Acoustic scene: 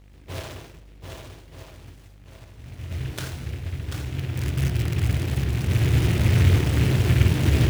elevator